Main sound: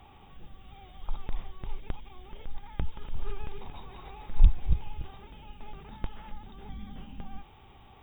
mosquito